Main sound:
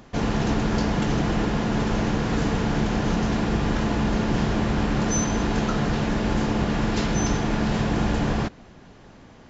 fan